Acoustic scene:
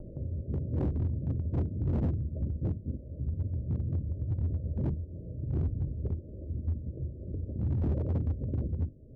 residential area